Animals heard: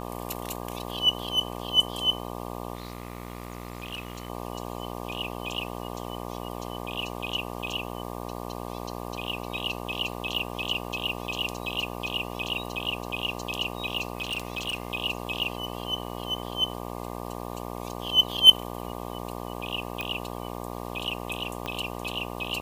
Pygmy Batis, Yellow-breasted Apalis